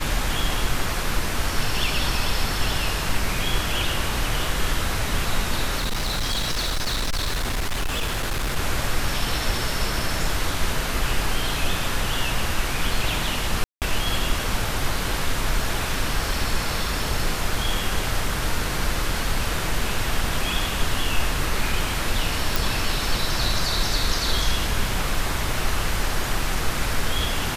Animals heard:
Ovenbird, Pine Warbler, Red-eyed Vireo, Scarlet Tanager